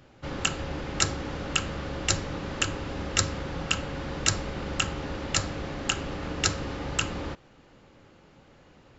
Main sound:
valve